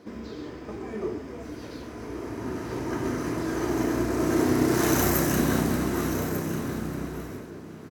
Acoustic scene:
residential area